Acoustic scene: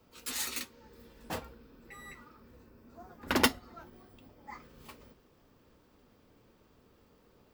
kitchen